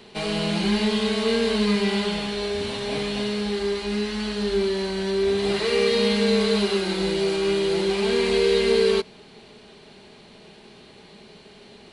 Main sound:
chainsaw